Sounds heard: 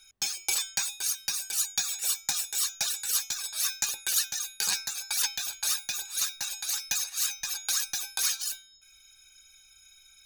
cutlery and silverware, domestic sounds and home sounds